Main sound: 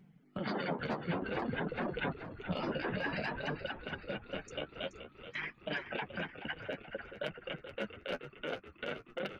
laughter